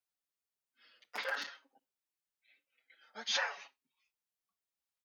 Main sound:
sneeze